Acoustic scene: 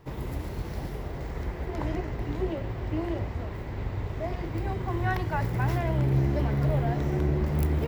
residential area